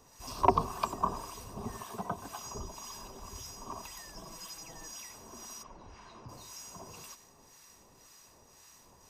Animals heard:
African Emerald Cuckoo